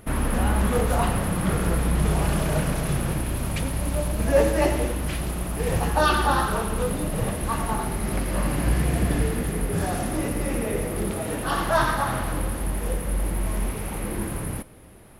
street crickets 120711
12.07.2011: about 22.20. Maleckiego street in Poznan/Poland. ambience of the quite narrow street of 4-5 floor old tenements. sound of crickets, passing by boys who laugh, drone of cars on cobbled road.